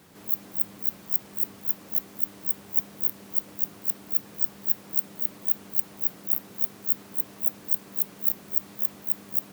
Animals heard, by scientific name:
Metrioptera saussuriana